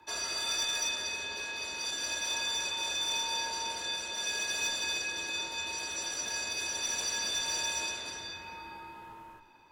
School Bell
our, town